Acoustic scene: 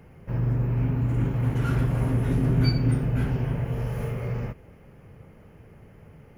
elevator